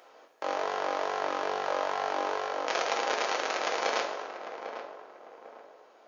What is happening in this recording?
circuit bent keyboard
circuit, bent